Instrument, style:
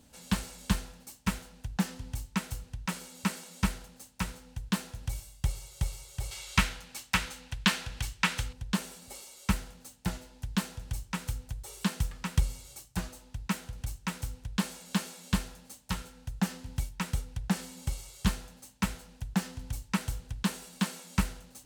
drum kit, neworleans